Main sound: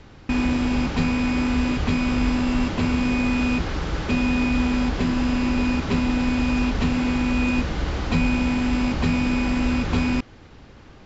slide rail